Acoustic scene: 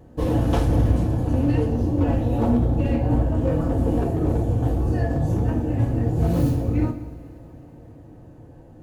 crowded indoor